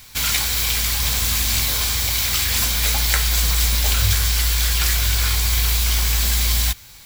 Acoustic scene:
restroom